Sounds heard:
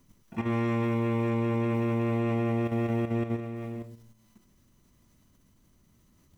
bowed string instrument, musical instrument, music